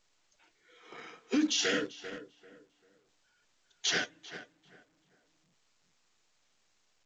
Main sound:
sneeze